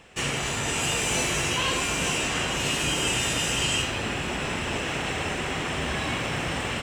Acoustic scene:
residential area